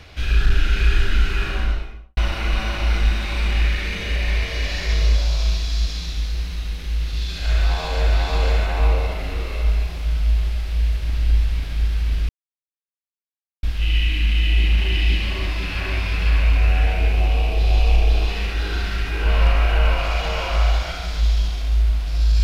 Inspired by amliebsch's "voice from hell" sound, I decided to take a crack at making something similar. This was made with my own voice. If you want to know what it's saying, it's:
To invoke the hive-mind representing chaos.
Invoking the feeling of chaos.
With out order.
The Nezperdian hive-mind of chaos. Zalgo.
He who Waits Behind The Wall.
ZALGO!
Just slowed and pitched down immensely and then with some added reverb to give it the creepy effects that I wanted to. I think it would make a really great ambiance to a creepy horror scene in some creepy abandoned....wherever you would expect to hear these kinds of sounds.
Credits to amliebsch for giving me the idea!